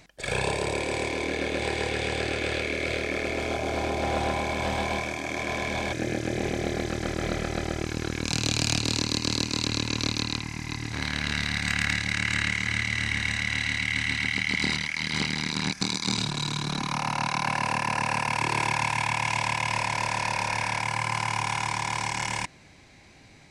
Smallest excavator working. One cylinder engine drives the hydraulic system. You hear varaiations of the sound depending on the load.
hydraulic, motor, engine, diesel, excavator